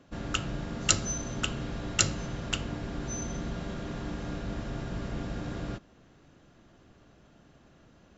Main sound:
valve